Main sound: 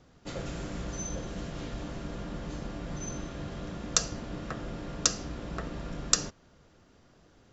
valve